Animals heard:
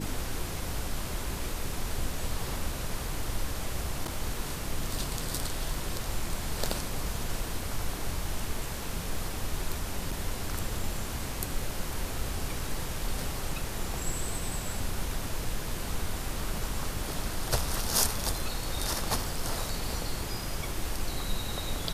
Golden-crowned Kinglet, Winter Wren